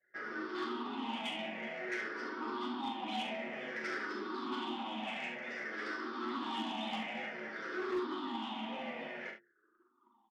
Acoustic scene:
park